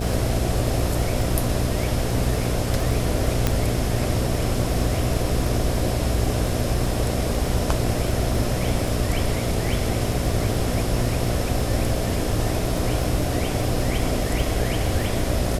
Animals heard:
Northern Cardinal